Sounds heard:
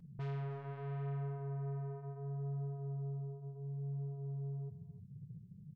bass guitar, guitar, plucked string instrument, musical instrument, music